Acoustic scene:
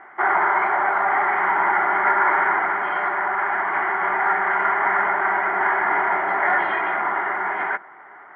subway